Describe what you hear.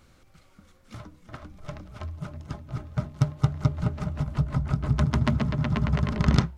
Rolling Tub - Open 01
1. Roll a small plastic tub (don't let it run, let it swing in its place)
2. Hit record
Here you go :)
This one with open side up
fx, roll, tub